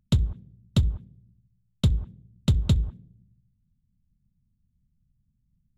Drums loop 140BMP DakeatKit
140bpm, drums, groove, loop